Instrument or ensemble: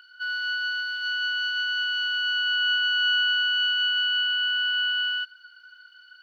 oboe